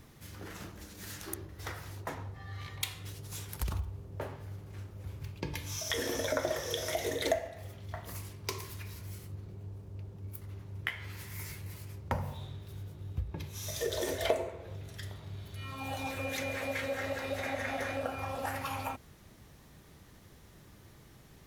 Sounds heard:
footsteps, light switch, running water